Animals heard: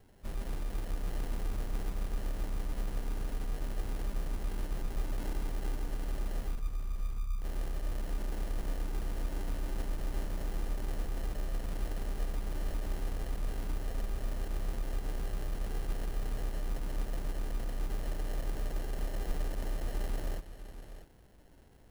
Ovenbird, Red-winged Blackbird